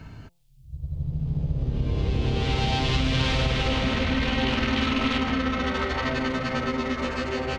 Braaam Absynth
Synthetic cinematic braaam
Braaam, Cinematic, Synth